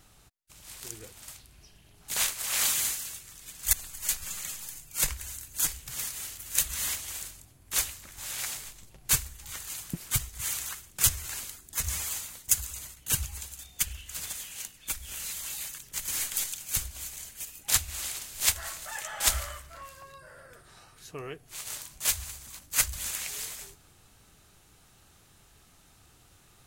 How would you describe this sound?
Walking through some bushes
branches, rustle, bush, bushes, shrubbery